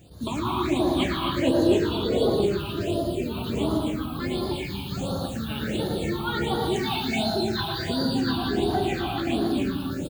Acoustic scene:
park